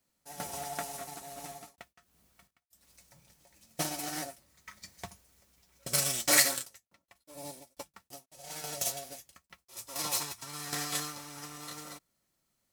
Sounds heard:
insect, wild animals, animal